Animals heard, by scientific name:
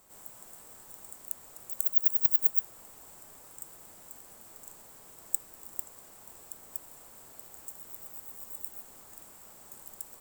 Phaneroptera falcata